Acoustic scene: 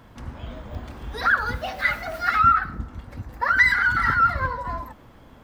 residential area